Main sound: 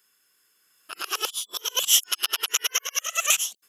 laughter